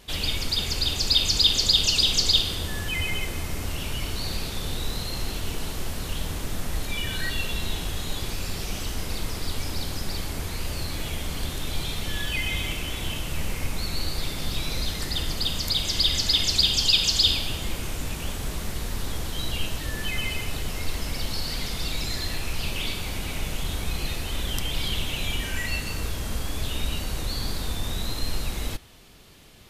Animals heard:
Black-throated Blue Warbler, Blackburnian Warbler, Eastern Wood pewee, Ovenbird, Red-eyed Vireo, Rose-breasted Grosbeak, Veery, Wood Thrush